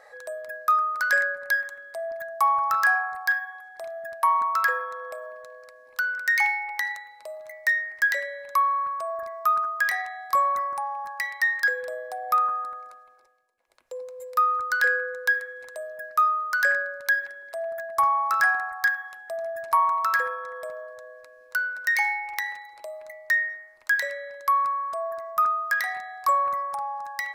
Clockwork Musicbox "Mackie Messer"
This is the sound of a small hand cranked music box, that I took the liberty to record...
"Drei-Groschen-Oper"
Melody:
"Mackie Messer"